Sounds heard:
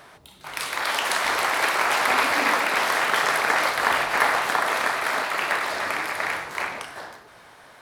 applause, human group actions